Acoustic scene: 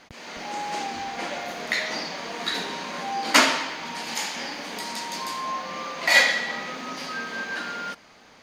cafe